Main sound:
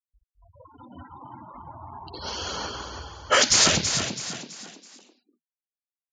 sneeze